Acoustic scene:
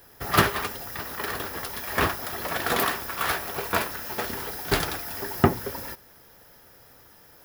kitchen